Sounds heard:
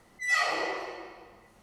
squeak